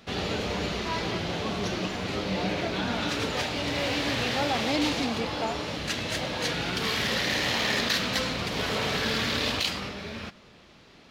gutierrez mpaulina baja fidelidad industria confección
Industrial space of sewing machines at the end of the work hours
factory, industrial, machine, machinery